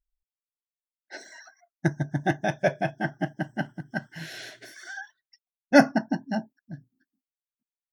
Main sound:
laughter